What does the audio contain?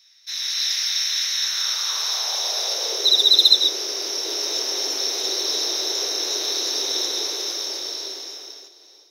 Recorded early September 2016, midnight, Kashiwa, Japan. Equipment: Zoom H2N on MS stereo mode.
ambience, late-summer, quiet, crickets, traffic, ambient, japan, nature, town